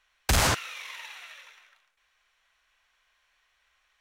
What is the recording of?
M134 automatic Heavy fire gun.
recorded from A soldier in iraq